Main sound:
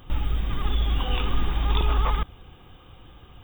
mosquito